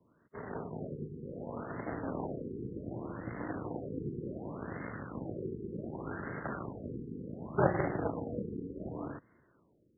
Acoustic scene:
crowded indoor